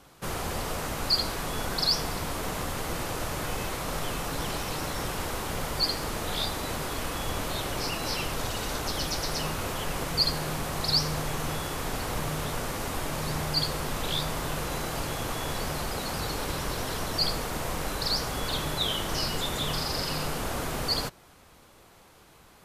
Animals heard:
Dusky Flycatcher, Fox Sparrow, MacGillivray's Warbler, Mountain Chickadee, Red-breasted Nuthatch, Yellow-rumped Warbler